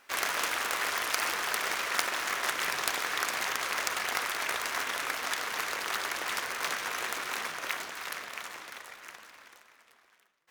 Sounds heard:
applause, human group actions